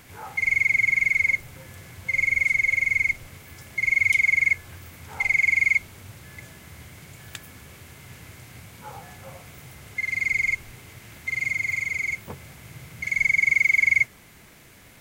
20161030 cold.cricket.71
During a (relatively) cold night, a lonely cricket chirps softly. Dog barkings in background. Audiotechnica BP4025 > Shure FP24 preamp > Tascam DR-60D MkII recorder. Aceña de la Borrega (Extremadura, Spain)